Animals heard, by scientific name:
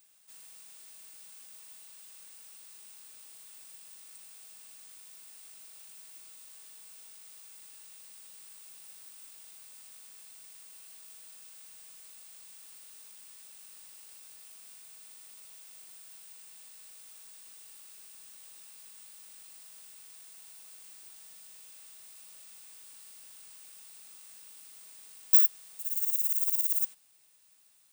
Rhacocleis lithoscirtetes